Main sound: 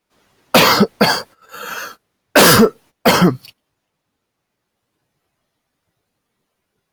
cough